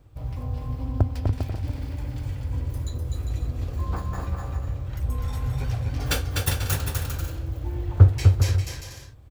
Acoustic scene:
restaurant